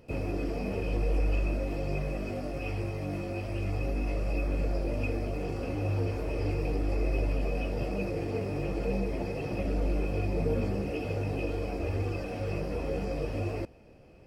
fridge-and-some-bg-after-chorus
Fridge engine sound in a not-so-quiet place. Recorded by Nokia 700 phone; chorus fx after all.
horror, lo-fi, refrigerator, fridge